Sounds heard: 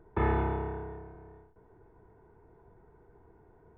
piano, keyboard (musical), musical instrument, music